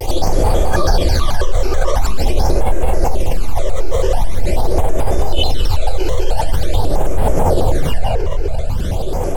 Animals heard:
American Crow, Blackburnian Warbler, Brown Creeper, Eastern Wood pewee, Pine Warbler, Red-eyed Vireo, Wood Thrush